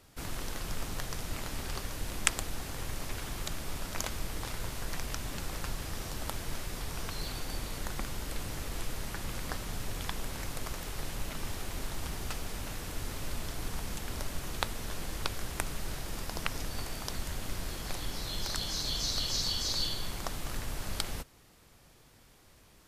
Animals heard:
Black-throated Green Warbler, Blue-headed Vireo, Ovenbird